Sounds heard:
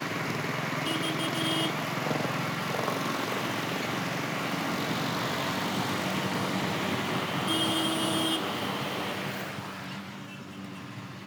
traffic noise and roadway noise, motor vehicle (road), vehicle